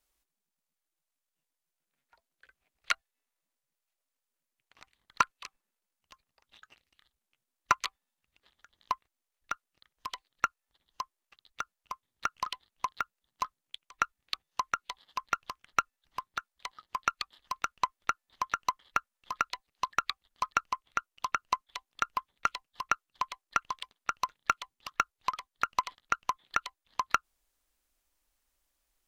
Recording of a cactus being plucked and stroked by its owner. Sounds like clicks as each spine is plucked. The cactus belongs to Greg Jenkins who has been playing it for some years. It has two piezo contact mics glued to it, which were recorded to left and right channels. The file has been normalized and I edited out a few silent passages. Recorded with a Tascam US-224 into AudioMulch.
cactus, click, contact-mic, purist